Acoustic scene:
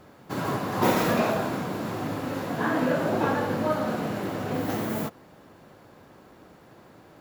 crowded indoor